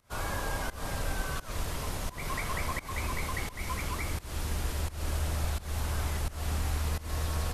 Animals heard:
Slate-colored Boubou